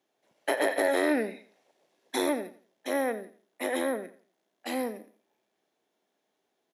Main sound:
throat clearing